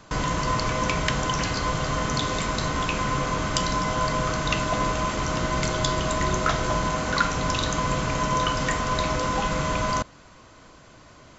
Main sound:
pump